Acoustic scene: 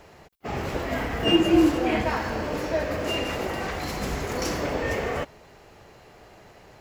subway station